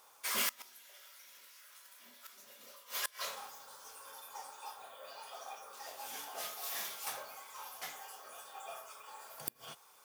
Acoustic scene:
restroom